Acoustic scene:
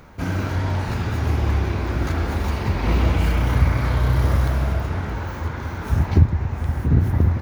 street